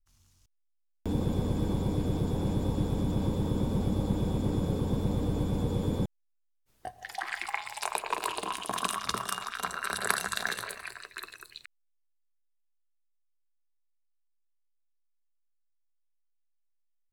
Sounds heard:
coffee machine, microwave, running water